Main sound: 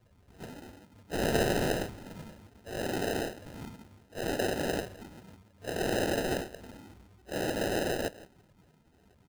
sigh